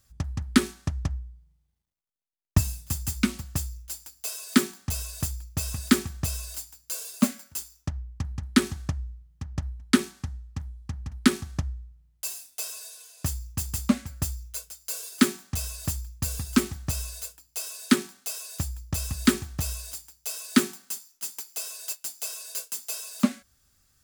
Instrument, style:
drum kit, hiphop